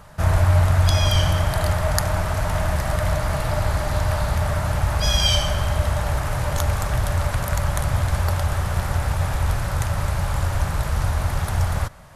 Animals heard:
Blue Jay